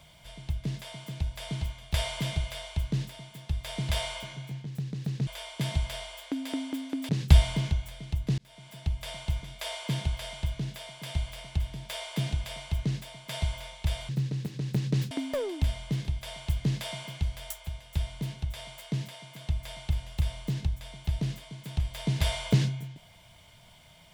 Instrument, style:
drum kit, afrocuban